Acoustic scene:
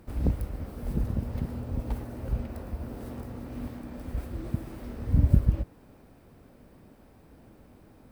residential area